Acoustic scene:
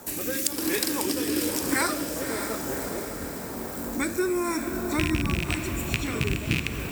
residential area